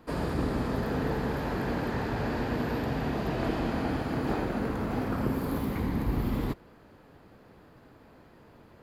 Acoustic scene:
street